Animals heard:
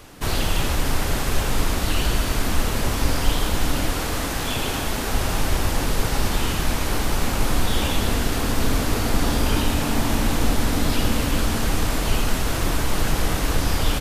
Red-eyed Vireo